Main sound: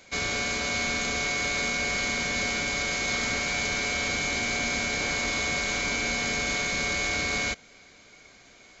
pump